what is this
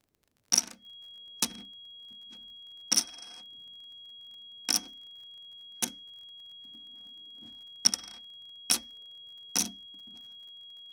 Placing plastic poker chips onto a wooden table.
poker-chips, poker, gambling